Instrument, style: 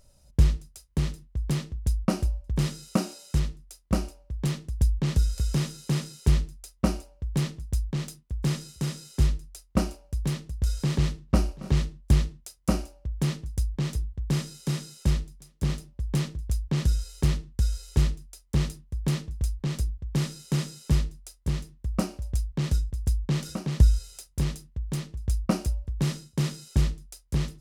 drum kit, neworleans